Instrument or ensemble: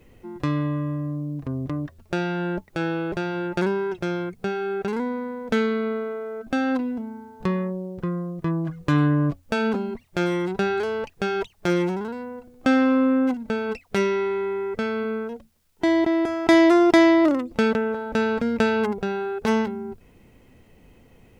acoustic guitar